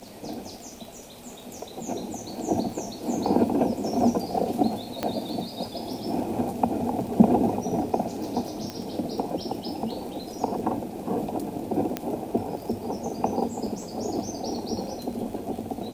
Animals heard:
Brown Woodland-Warbler, Cinnamon-chested Bee-eater